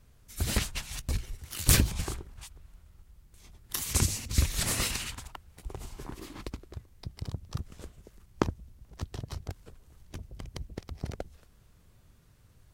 A recording of page turns and riffles. Recorded right up near the grille of the mic so perhaps not the most natural sounding recording out there. 80hz high-pass filter was applied with a 12db an octave slope. Normalized to -3db.
Signal Chain: CAD E100S and a Focusrite Scarlett 2i2.